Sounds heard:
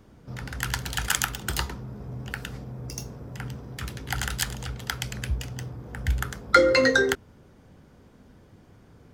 keyboard typing, phone ringing